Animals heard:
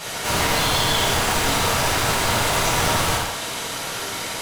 Yellow-throated Euphonia